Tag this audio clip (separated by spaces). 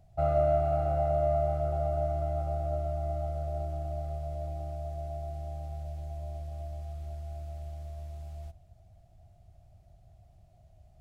ambiance ambient atmosphere bowed-cymbal overtones soundscape